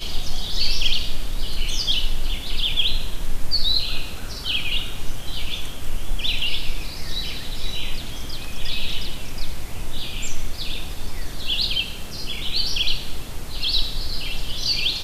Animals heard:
American Crow, Chestnut-sided Warbler, Ovenbird, Red-eyed Vireo